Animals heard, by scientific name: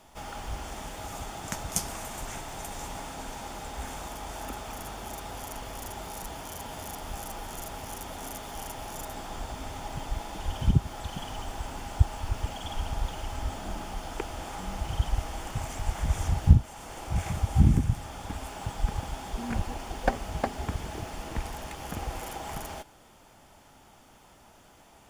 Pseudochorthippus parallelus